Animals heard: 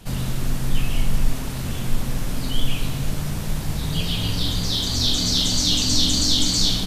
Ovenbird, Red-eyed Vireo